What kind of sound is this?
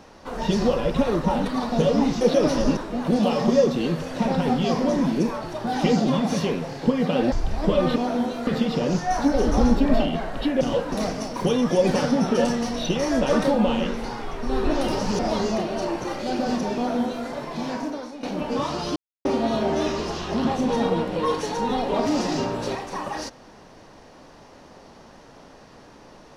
Mixture of megaphone loop sound in chinese street (Songpan)